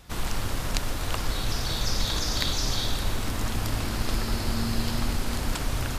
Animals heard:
Ovenbird, Pine Warbler